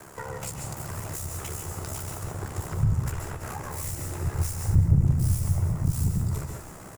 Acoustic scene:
residential area